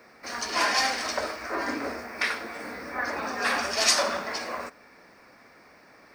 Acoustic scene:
cafe